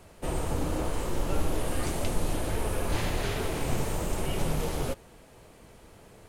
FS ATMO Schiphol
M/s Recording of Schiphol Airport interior after check-in.
people, speaker, atmo, plane, movement, noisy, stereo, Airport, schiphol, field-recording, ms, atmospere, crowd, holland, amsterdam, travel, transport